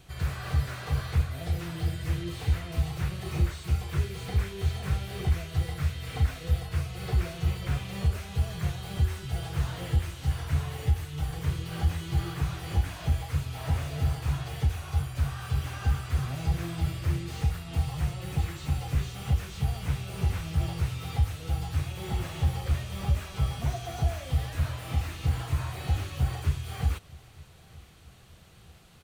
kirtan song 08.09.2018 19.13
this recording was made in moscow at one of the Krishna services, on the day when Chaitanya Chandra Charan Das one of the teachers came